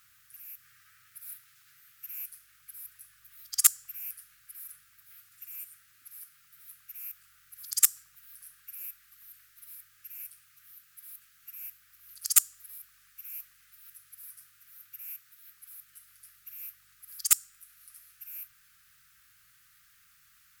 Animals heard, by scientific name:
Parasteropleurus perezii